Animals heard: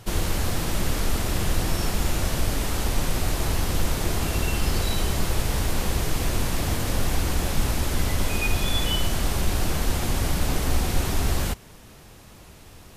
Hermit Thrush